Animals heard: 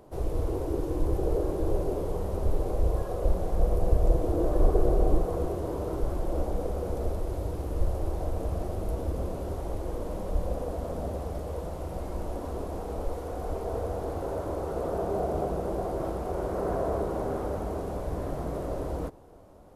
Canada Goose